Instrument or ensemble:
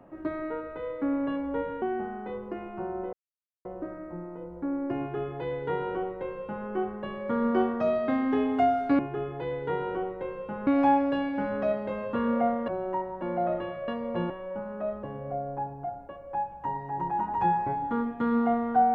solo piano